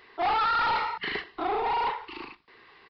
Cat meow sfx
animal, purring, cat, kitty, kitten, pet, meow, me